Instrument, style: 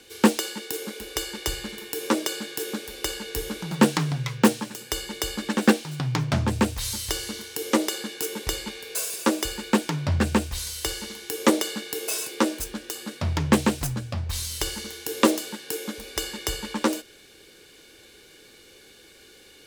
drum kit, afrocuban